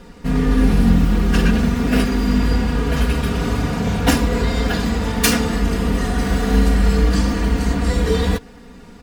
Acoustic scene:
street